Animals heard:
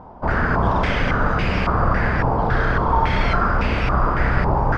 Boat-billed Flycatcher